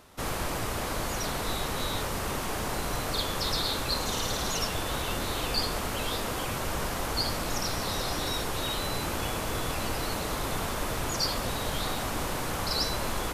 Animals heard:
Dusky Flycatcher, Fox Sparrow, Mountain Chickadee, Western Tanager